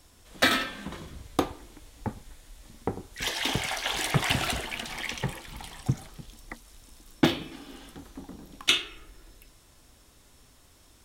in sauna 1
In a sauna: taking water from a metal bucket and throwing it on the hot rocks. Hot steam hissing loudly. Take #1.
steam, bucket, sauna, water, metal